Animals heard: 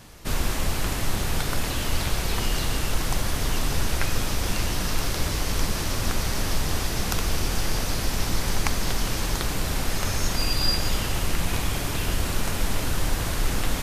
American Robin, Black-throated Green Warbler, Hermit Thrush, Ovenbird